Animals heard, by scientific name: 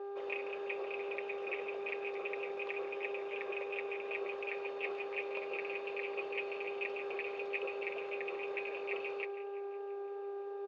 Boana faber, Elachistocleis bicolor, Sphaenorhynchus surdus